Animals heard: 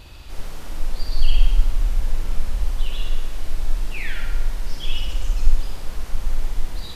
Hairy Woodpecker, Red-eyed Vireo, Veery